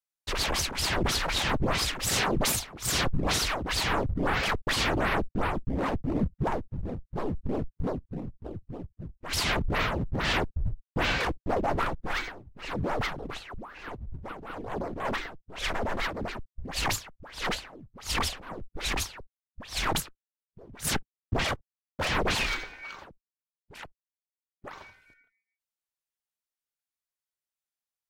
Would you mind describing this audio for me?
I finally found out that analog X's scratch application has a fader of sorts, more of a mute in the form of the right mouse button. I looked up the different "scratch" techniques and tried to make the software emulation more realistic with some simulated mixer fader action and used some different source files to scratch. These are the raw master files rendered direct to disk with little processing.
dj, scratch, vinyl